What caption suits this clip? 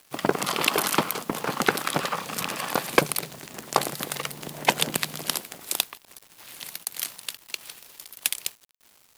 Bridge Collapse
Sequence of a bridge collapsing (obviously not real). Made with several brances and logs.
Any questions?
sequence, bridge, branches, collapse